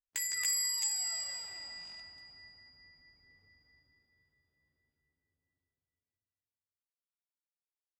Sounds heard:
squeak, bell